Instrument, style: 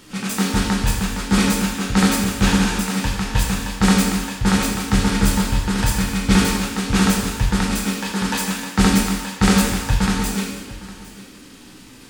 drum kit, latin